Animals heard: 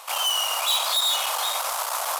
Hermit Thrush, Western Tanager